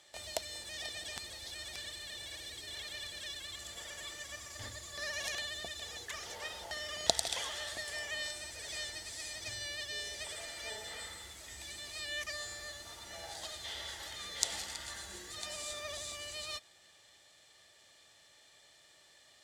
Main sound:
mosquito